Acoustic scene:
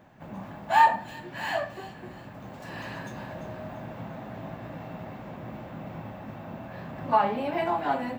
elevator